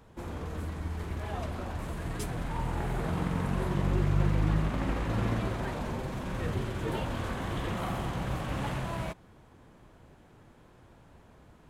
toma-03 roberto cuervo
Field recording of Bogota city in Chapinero locality, around 39 and 42 street, between 7th end 16th avenue.
This is a part of a research called "Information system about sound art in Colombia"